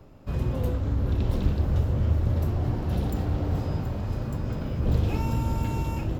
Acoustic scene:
bus